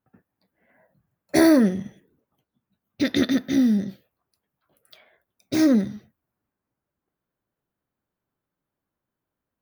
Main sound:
throat clearing